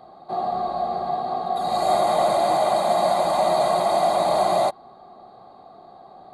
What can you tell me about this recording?
Water goes through radiator in a bathroom, also you can hear many connecting water activities. Recorded on Barcus Berry 4000 mic and Tascam DR-100 mkII recorder.